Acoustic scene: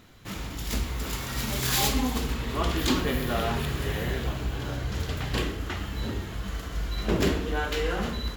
cafe